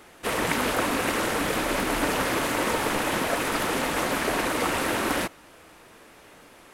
Morning on the Puntledge River during the November salmon run.
atmosphere, field, forest, nature, recording